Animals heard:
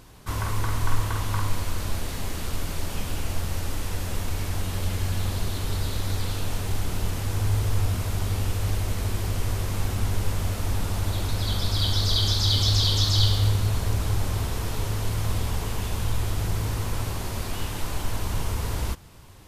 Ovenbird, Yellow-bellied Sapsucker